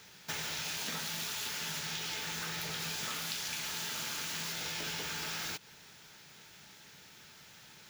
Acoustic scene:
restroom